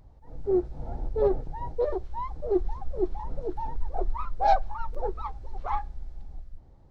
wipe glass window - clean
The sound a cloth makes when you're cleaning glass. Simple as that. I think I recorded this with my Zoom H4